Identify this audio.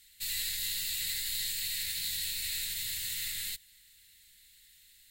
windup angel
an angel that flaps it's wings when wound up... quite lofi recording as there's no way to make a recording in my house without hearing the cooling fans outside. recorded with binaurals.
angel, flap, flickr, windup, wings